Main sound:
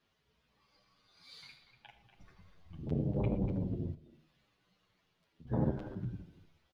sigh